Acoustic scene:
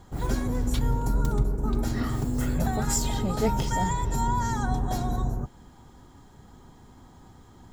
car